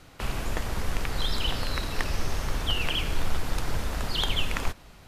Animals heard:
Black-throated Blue Warbler, Red-eyed Vireo